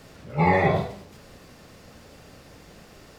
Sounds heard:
livestock and farm animals and working animals, animal